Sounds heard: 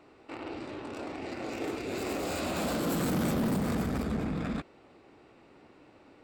aircraft, vehicle